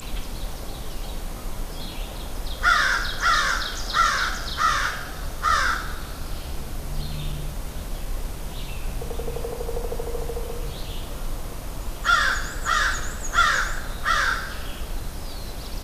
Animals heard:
American Crow, Black-and-white Warbler, Black-throated Blue Warbler, Ovenbird, Pileated Woodpecker, Red-eyed Vireo